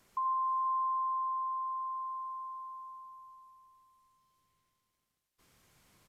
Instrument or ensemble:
vibraphone